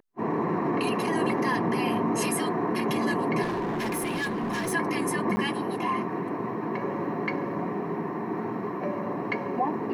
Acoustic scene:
car